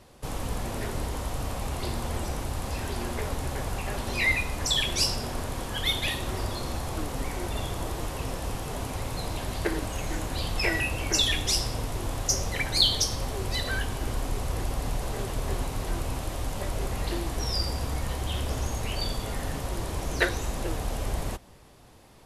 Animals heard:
Gray Catbird